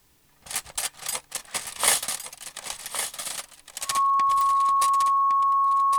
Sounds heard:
cutlery and silverware, domestic sounds and home sounds